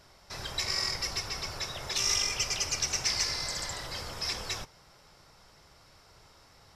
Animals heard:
Helmeted Guineafowl